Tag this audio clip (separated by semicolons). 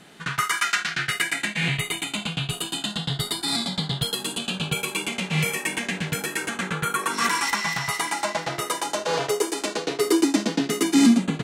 intro; fantasy; loop; computer; robot; intresting; mystery; marvel; wave; Arcade; game; electronics